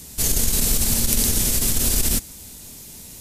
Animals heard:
Nashville Warbler